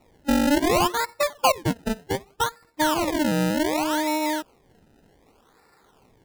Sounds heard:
wind instrument and woodwind instrument, musical instrument, music